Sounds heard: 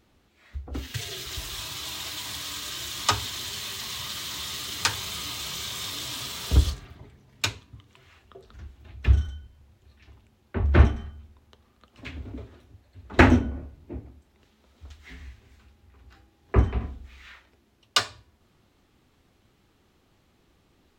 light switch, running water, wardrobe drawer open close